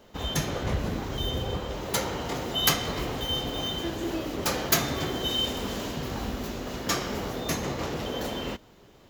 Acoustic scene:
subway station